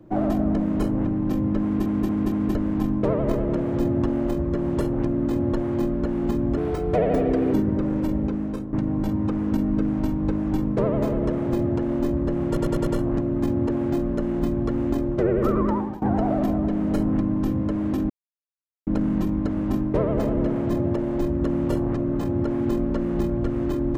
squeaky clean retro beat
layered retro synth beat
beat, clean, retro